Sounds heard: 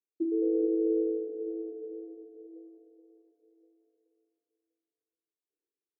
piano, keyboard (musical), musical instrument, music